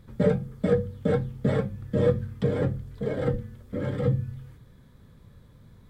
fan stop
Contact mic on the rafter of a covered patio with a ceiling fan. I'm stopping the fan by banging my finger against the blades
bang, banging, rasp, rasping, rhythm, rhythmic, scraping, thump, thumping, whirring, wood, wooden